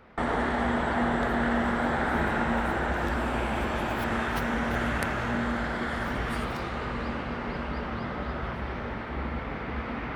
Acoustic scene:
street